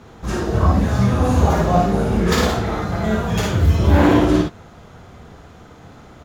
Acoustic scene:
crowded indoor